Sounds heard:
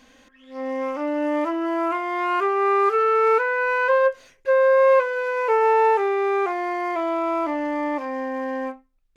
wind instrument and woodwind instrument, musical instrument, music